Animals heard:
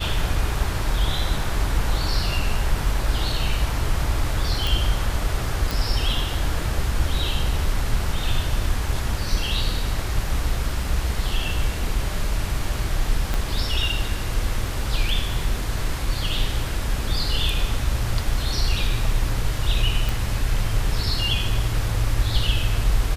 Red-eyed Vireo